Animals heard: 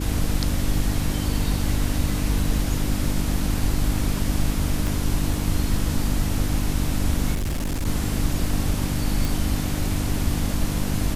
Black-throated Green Warbler